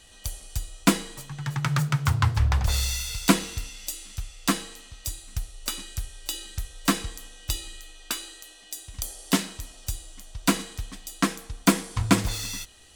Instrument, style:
drum kit, funk